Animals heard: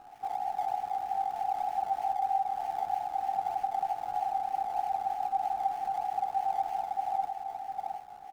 Hermit Thrush, Ovenbird, Red-eyed Vireo